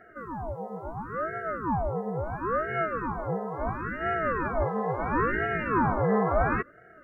Clang Cinematic Reversed With Deep Kick (2)
Compressed version of Clang Cinematic Reversed With Deep Kick , echo on the kick.
transition, climactic, cinematic